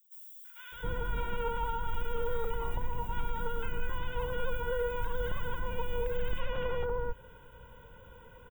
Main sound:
mosquito